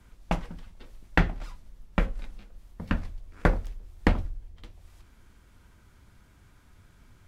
Walking around a small wood-floored room with heavy boots.
Recorded with a AKG C414 B-ULS for the Oxford Theatre Guild's production of A Government Inspector, 2012.